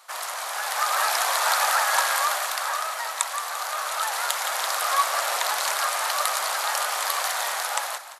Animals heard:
Canada Goose